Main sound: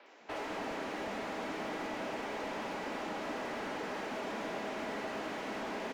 fan